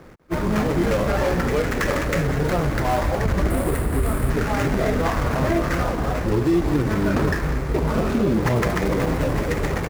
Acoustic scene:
crowded indoor